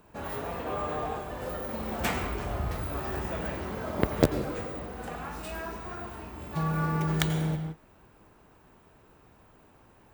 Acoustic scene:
cafe